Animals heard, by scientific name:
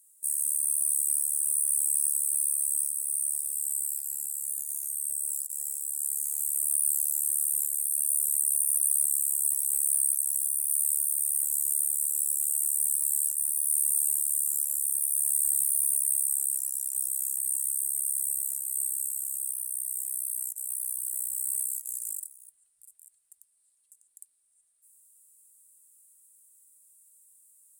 Bradyporus oniscus